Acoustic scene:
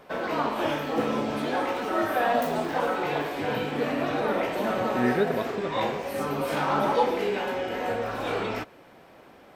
crowded indoor